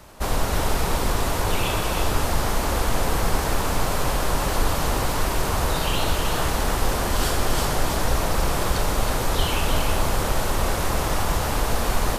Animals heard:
Red-eyed Vireo